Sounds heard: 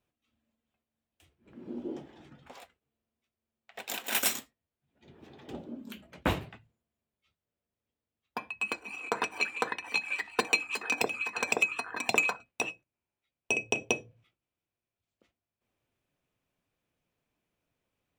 cutlery dishes, wardrobe drawer open close